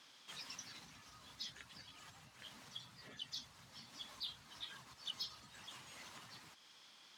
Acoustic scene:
park